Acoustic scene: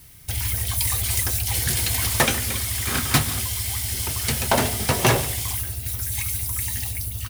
kitchen